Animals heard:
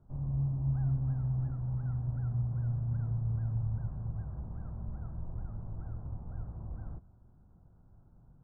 American Crow